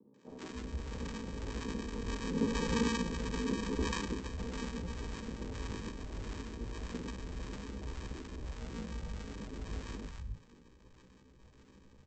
4-Channel surround (IRT-cross/25cm) record of a lightning and rolling thunder with (nearly) no rain.
The spatial impression is best if headphones are used.
CH1 = FL
CH2 = FR
CH3 = RL
CH4 = RR
Another very popular thunder clap maybe also interesting:
The Download-file is a PolyWAV.
If you need to split the file (e.g. to make a stereo file), you can use the easy to use
from Sound Devices for example.
360-degree, 4-Channel, ATMO, Field-recording, High-Quality, HQ, IRT-cross, Nature, Rode-NT1-A, Surround, THUNDER, Thunder-without-Rain